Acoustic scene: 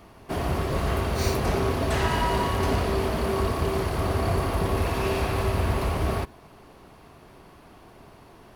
subway station